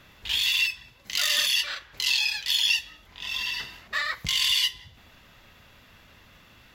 Black Cockatoo (Calyptorhynchus banksii)
Several sounds of a black cockatoo. Recorded with mobile phone.